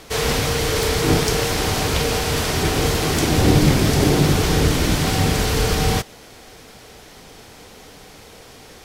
Thunder Rain Siren.L
Summer storm. Thunder, rain, and tornado siren. Midwest, USA. Zoom H4n, Rycote Windjammer